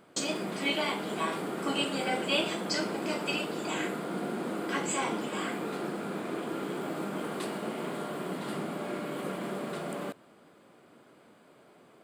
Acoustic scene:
subway